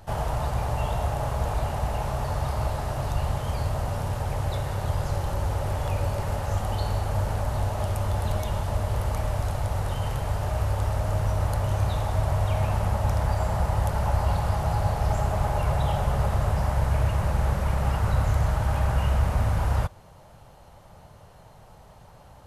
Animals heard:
Gray Catbird